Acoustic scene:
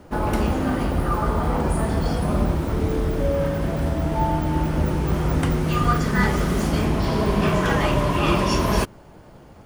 subway station